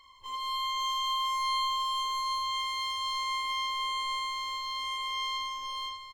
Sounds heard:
bowed string instrument, musical instrument, music